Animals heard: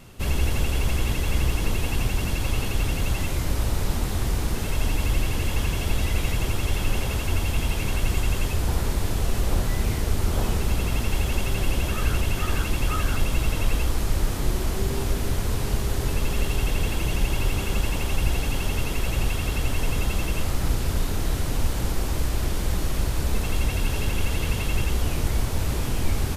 American Crow, Red-breasted Nuthatch